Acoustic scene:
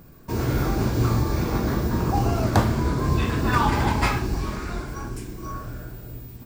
elevator